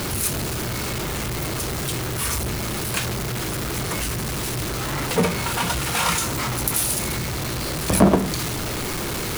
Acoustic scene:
kitchen